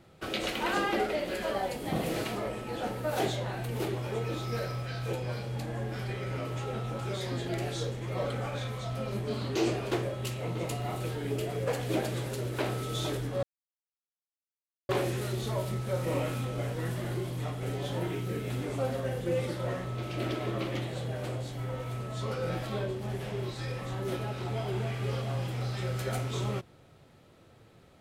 Fast Food restaurant3
Inside a American fast-food restaurant from seating area.
people, walla, atmosphere, white-noise, field-recording